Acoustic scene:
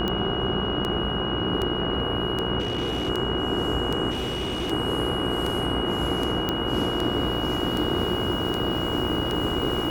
subway